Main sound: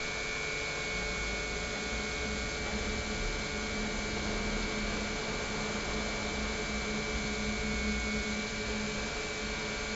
pump